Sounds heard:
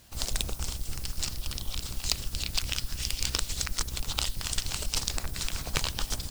crumpling and crinkling